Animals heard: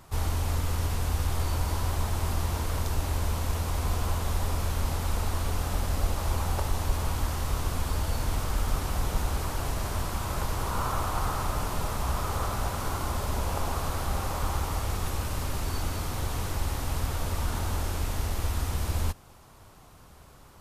Black-throated Green Warbler